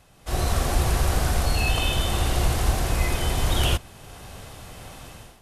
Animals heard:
Scarlet Tanager, Wood Thrush